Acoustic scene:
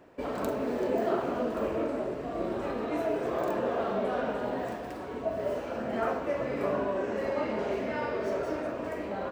subway station